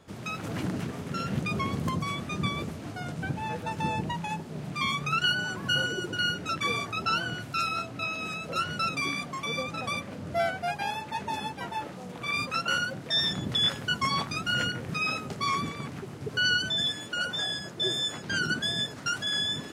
Kamakura Leaf Music - Japan
A group of elderly Japanese men and women gather in a park outside the Kamakura Museum of National Treasures a create music by simply playing a leaf, Kamakura Japan.